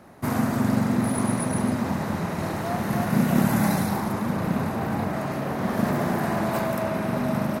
This recording was made in Medina, Marrakesh in February 2014.